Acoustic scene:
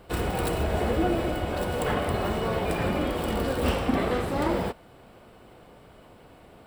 subway station